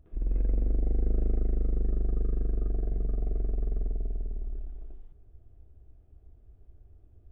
A long monster roar.